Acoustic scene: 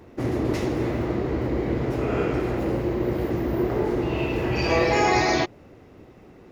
subway station